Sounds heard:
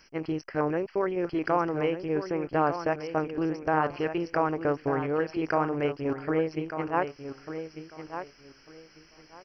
speech synthesizer, speech, human voice